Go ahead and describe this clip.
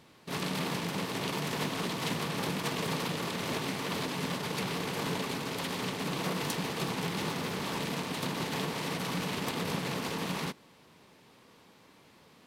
Heavy rain on windshield, recorded inside the car.
rain, heavy-rain